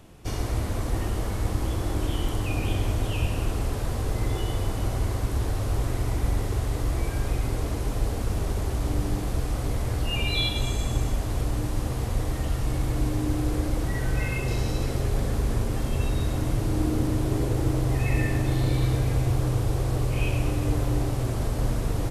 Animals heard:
Scarlet Tanager, Wood Thrush